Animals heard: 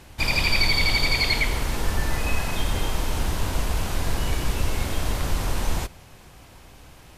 American Robin, Hermit Thrush